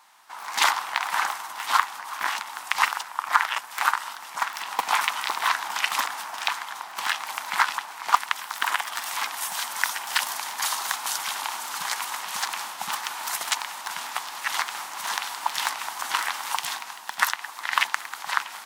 Going on a forest road gravel and grass
Recording while we're walking on a forest road
with both gravel and grass.
footstep, step, footsteps, steps, walking, forest, walk, grass, foot, gravel, feet